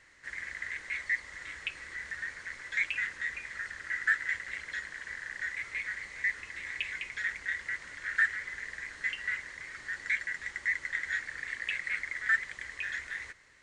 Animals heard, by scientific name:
Boana bischoffi, Sphaenorhynchus surdus